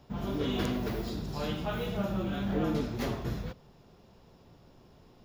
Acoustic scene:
restaurant